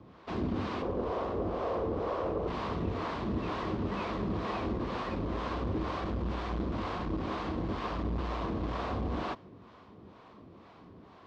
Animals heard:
Northern Cardinal